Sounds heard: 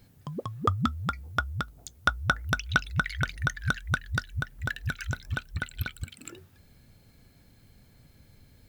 gurgling, chink and clink, liquid, water, glass